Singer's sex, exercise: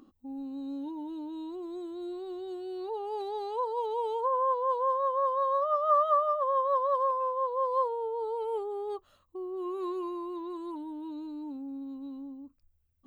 female, scales